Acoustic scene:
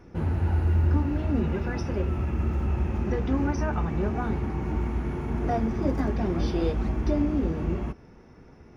subway